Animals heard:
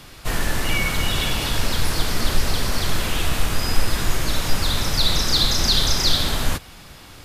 Hermit Thrush, Ovenbird, Red-eyed Vireo